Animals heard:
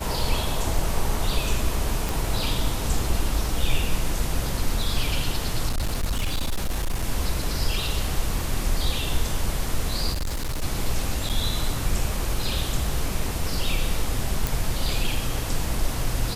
Red-eyed Vireo, Unknown Mammal